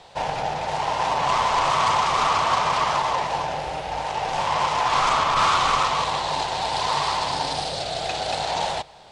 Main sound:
wind